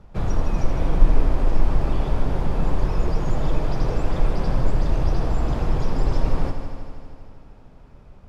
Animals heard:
Cabanis's Wren